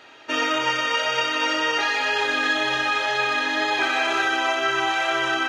Kazoo synth loop 006 wet 120 bpm version 3
synth, bpm, kazoo, 120bpm, loop, 120, synthetyzer